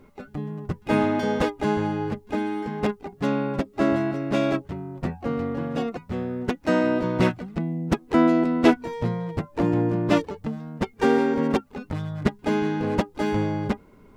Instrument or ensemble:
acoustic guitar